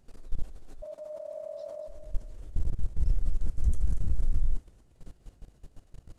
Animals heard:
Hawaii Amakihi